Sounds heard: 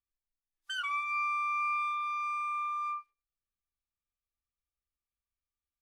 wind instrument and woodwind instrument, musical instrument, music